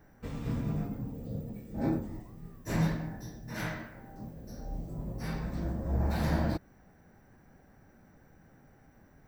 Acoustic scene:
elevator